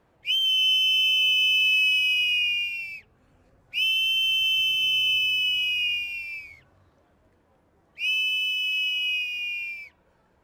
Ocarina:prespanico:VirgenDeZapopan
This audio was recorder with a ZOOM F4 + MKH 416, for a mexican documental of the virgin of Zapopan, in GDL,Jalisco.Mex.